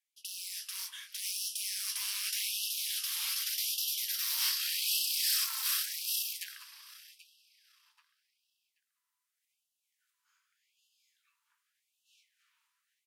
A simple build up I made by Beat-boxing
Beat-box, drums